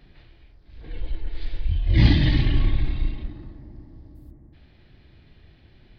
Kong Roar complete
A monster roar I was inspired to do after watching the new Kong movie.